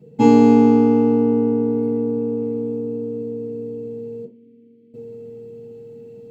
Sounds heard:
acoustic guitar, guitar, plucked string instrument, musical instrument, music